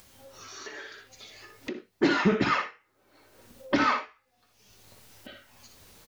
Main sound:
cough